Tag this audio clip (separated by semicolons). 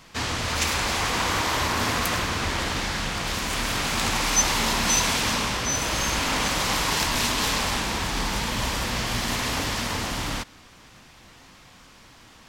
Mont; Montreal; wet; people; street; Canada